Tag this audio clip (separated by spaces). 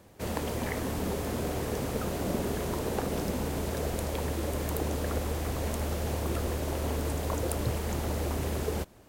brash calving glacier ice